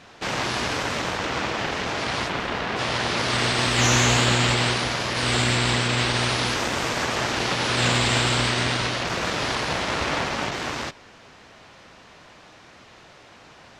Radio Noise 1
Some various interference and things I received with a shortwave radio.
Noise, Radio-Static, Static, Radio, Interference